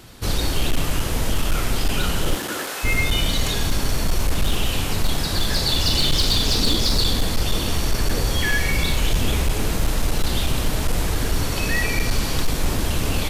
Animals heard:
American Crow, Dark-eyed Junco, Ovenbird, Red-eyed Vireo, Wood Thrush